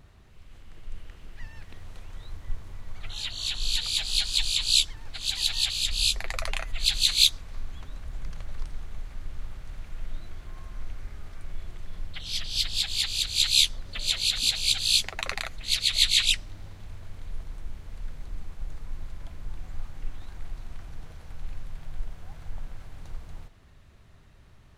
St. Marks NWR Boat-tailed Grackle
A Boat-Tailed Grackle in a Palm Tree near a small boat marina in St. Mark's National Wildlife Refuge, Florida. There are some sounds of human activity in the background.
bird, florida, marina